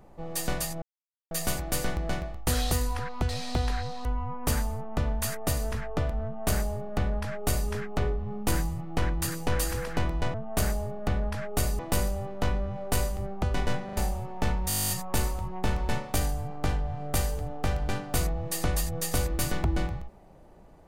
retro digital punk madcool loop
Created in LMMS. Video-game type feel adventure loop. Crashes, kicks, percussion and drone.
drum, techno, synth, bass, electro, punk, dance, loop, digital, trance, retro, madcool, electronic, house